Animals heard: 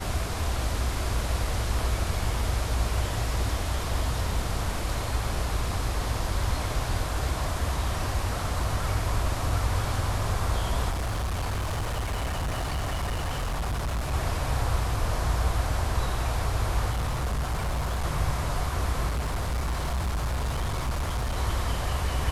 Northern Cardinal